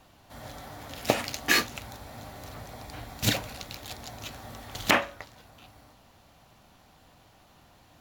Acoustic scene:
kitchen